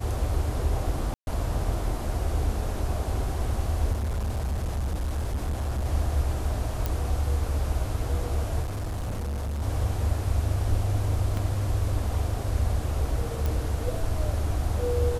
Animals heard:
Mourning Dove